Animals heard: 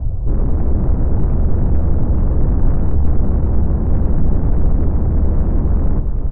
Hermit Thrush, Red-eyed Vireo